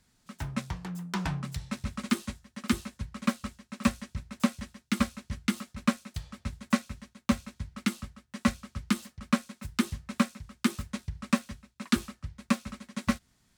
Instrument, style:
drum kit, neworleans